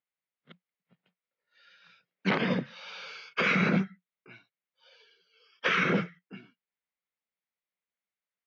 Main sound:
cough